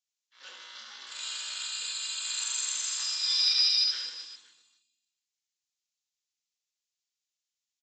radio shudders8x
grm-tools, radio, sound-effect, shudder